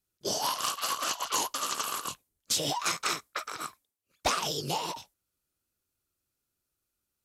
Gremlin laugh
Impression of the typical Gremlins laugh
monster, gremlin, laugh, horror, gremlins, laughing